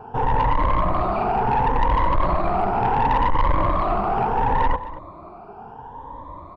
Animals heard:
Blue-headed Vireo, Red-eyed Vireo